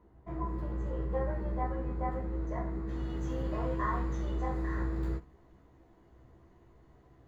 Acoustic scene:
subway